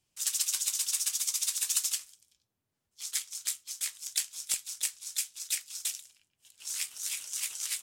Small Bamboo Maraca
Bamboo, maraca, percussion, shake, Small, toy, wood, wooden